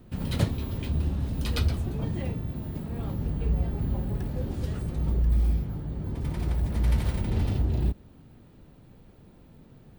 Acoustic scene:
bus